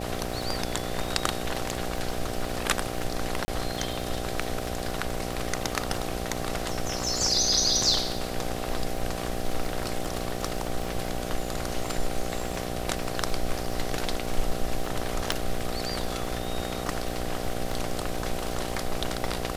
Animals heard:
Blackburnian Warbler, Chestnut-sided Warbler, Eastern Wood pewee, Wood Thrush